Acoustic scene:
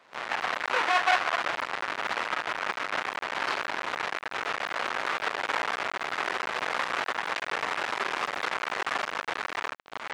park